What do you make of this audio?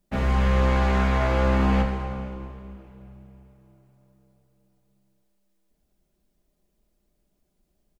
2braaaam1 ir
A collection of "BRAAAMs" I made the other day. No samples at all were used, it's all NI Kontakt stock Brass / NI Massive / Sonivox Orchestral Companion Strings stacked and run through various plugins. Most of the BRAAAMs are simply C notes (plus octaves).
fanfare, soundtrack, film, movie, mysterious, battle, epic, hollywood, rap, suspense, scifi, strings, trailer, brass, braaam, orchestral, arrival, inception, hit, dramatic, cinematic, tension, heroic